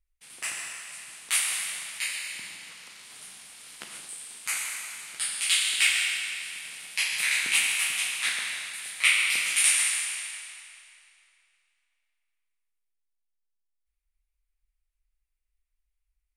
CR ExplodingAnts
The sound of exploding ants, as if being fried by a child's magnifying glass.
ant, cartoon, explosion, glass, insect, magnifying, pop, sizzle